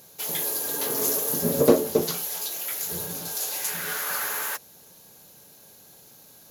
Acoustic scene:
restroom